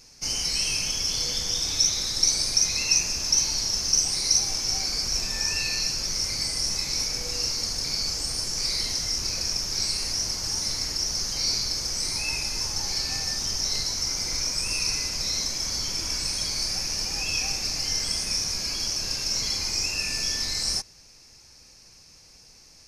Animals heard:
Collared Trogon, Dusky-throated Antshrike, Hauxwell's Thrush, Purple-throated Fruitcrow, Ruddy Pigeon, Spot-winged Antshrike